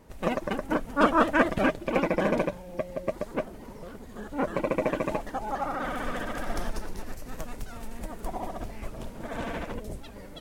animals cormorants inside nest loud wings mono DPA4061
This ambient sound effect was recorded with high quality sound equipment and comes from a sound library called Cormorants which is pack of 32 audio files with a total length of 119 minutes. It's a library recorded in the colony of the Cormorant birds. Recordings in this library features sound of more than 1000 birds singing at the same time, including recording from nests of the nestlings and seagulls.
ambient, animals, atmo, atomosphere, beast, bird, birds, colony, cormorant, design, forest, location, monster, natural, nature, nest, nestlings, sound